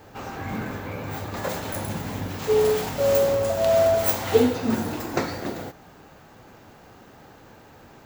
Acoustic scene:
elevator